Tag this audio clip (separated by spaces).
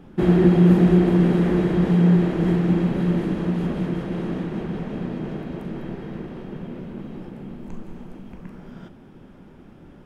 strange reverb weird ghost atmospheric dark processed cinematic unusual sound-design haunting deep delay breath ghosts ambience organic horror mask fx wind soundscape mysterious